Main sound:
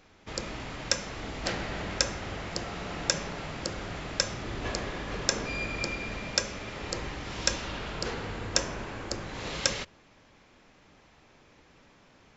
valve